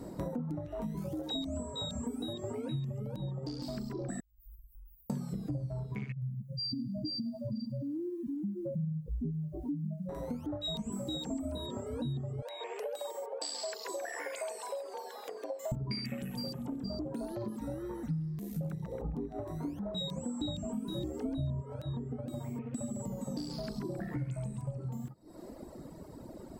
Alien bleep music - 15.12.2015
A bunch of weird and hopefully interesting noises.
Created using the Korg Electribe 2 synthesis engine with alot of modulations and asynchron patterns.
Post-processing in Cubase
It's always nice to hear what projects you use these sounds for.
One more thing. Maybe check out my links, perhaps you'll find something you like. :o)
60s, alien, beep, bleep, blip, bloop, comedic, electronic, evolving, experimental, funny, modulated, noise, organic, radiophonic, retro, ScienceFiction, sci-fi, SFX, soundscape, space, spacey, strange, synth, weird